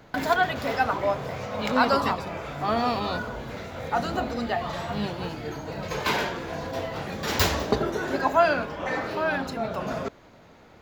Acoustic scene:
crowded indoor